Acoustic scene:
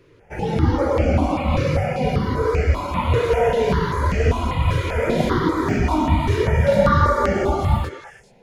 subway station